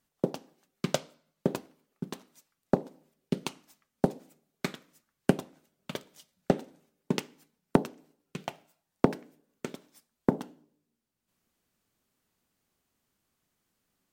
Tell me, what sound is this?
01-15 Footsteps, Tile, Female Heels, Slow Pace
Female in heels walking on tile
female, flats, footsteps, heels, kitchen, linoleum, tile, walking